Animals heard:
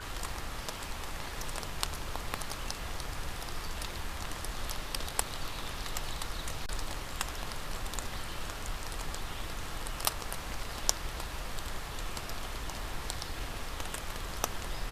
Ovenbird